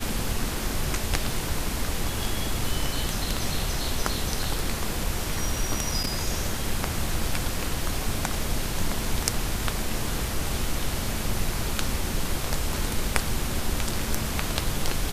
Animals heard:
Black-capped Chickadee, Black-throated Green Warbler, Ovenbird